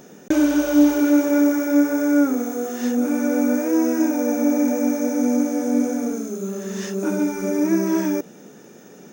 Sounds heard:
human voice